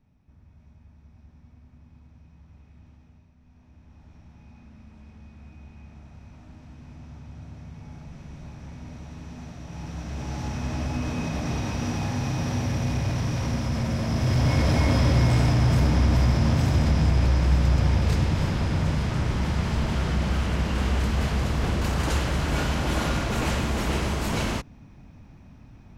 Long sound of the passing train.Recorded in the vicinity of the train under the bridge. On top of the bridge, sounds of the city, cars and trams.